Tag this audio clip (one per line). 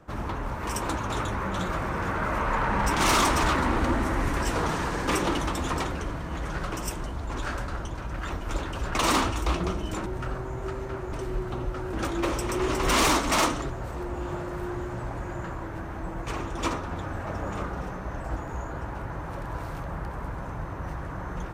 squeaky
metal
field-recording
creak
wind
gate
door
creaky
metallic
squeak